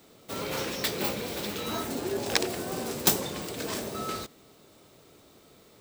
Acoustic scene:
crowded indoor